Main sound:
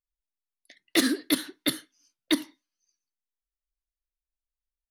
cough